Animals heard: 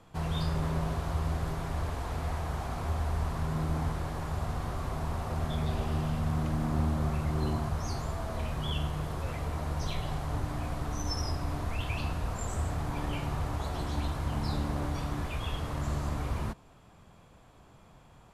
Gray Catbird, Red-winged Blackbird